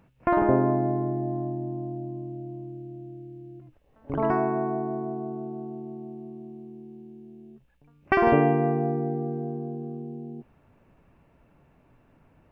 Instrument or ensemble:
electric guitar